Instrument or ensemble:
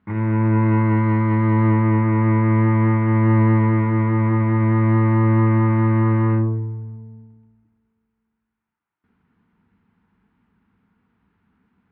cello